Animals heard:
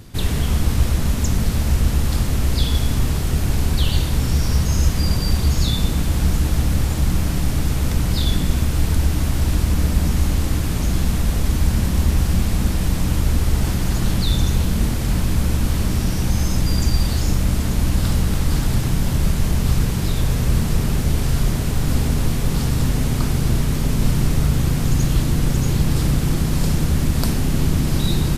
Black-capped Chickadee, Black-throated Green Warbler, Blue-headed Vireo